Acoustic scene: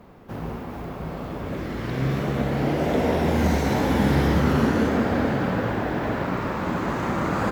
residential area